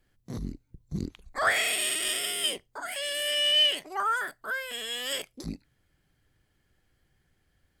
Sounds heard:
livestock and farm animals and working animals, animal